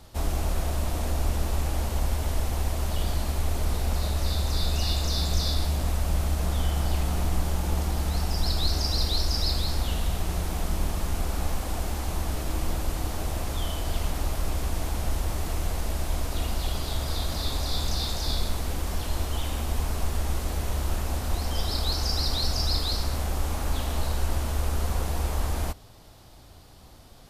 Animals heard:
Common Yellowthroat, Ovenbird, Red-eyed Vireo